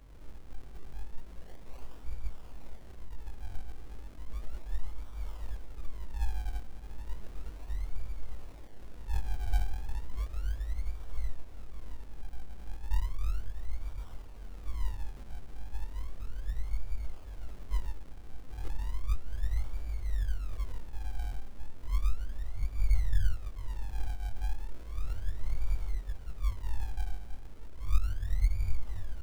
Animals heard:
Black-and-white Warbler, Black-throated Blue Warbler, Chestnut-sided Warbler, Eastern Wood pewee, Ovenbird, Red-eyed Vireo